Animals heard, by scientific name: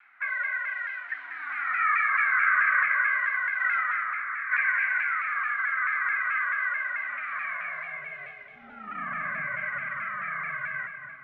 Phyllomedusa sauvagii, Physalaemus albonotatus, Pithecopus azureus